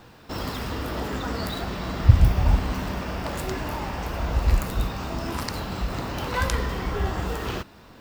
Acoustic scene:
residential area